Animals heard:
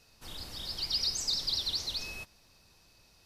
Chestnut-sided Warbler, Hermit Thrush, Mourning Warbler